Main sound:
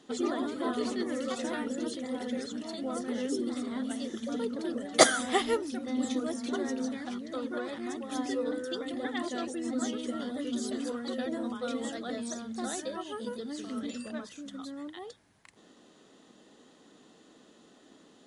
speech